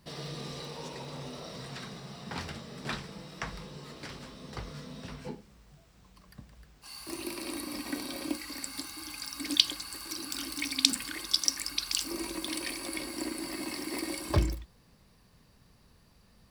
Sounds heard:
footsteps, running water